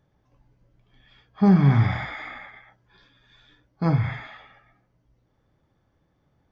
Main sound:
sigh